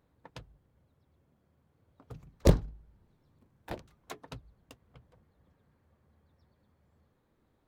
Clip featuring a Mercedes-Benz 190E-16V trunk being opened and closed. Recorded with a Rode NTG2 outside the door by about 1 foot.
benz, car, door, dynamometer, dyno, engine, mercedes, slam, vehicle, vroom